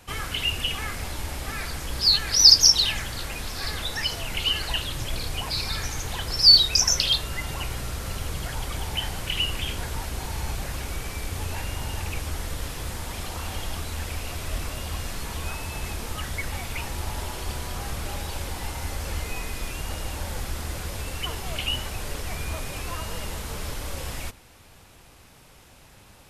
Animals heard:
Brimstone Canary, Common Bulbul, White-bellied Go-away-bird